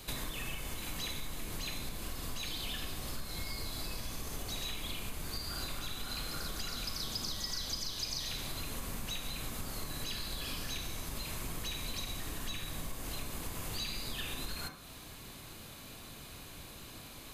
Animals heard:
American Crow, American Robin, Black-throated Blue Warbler, Eastern Wood pewee, Hermit Thrush, Ovenbird